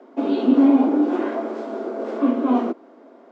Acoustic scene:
subway station